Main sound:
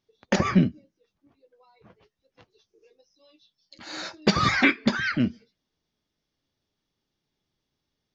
cough